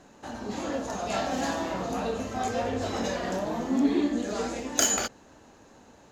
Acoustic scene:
restaurant